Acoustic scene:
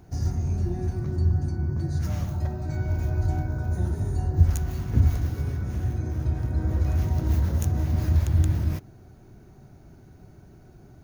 car